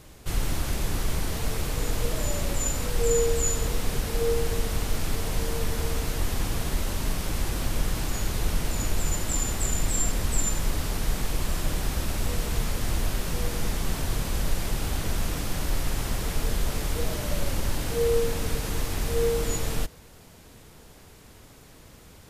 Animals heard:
Golden-crowned Kinglet, Mourning Dove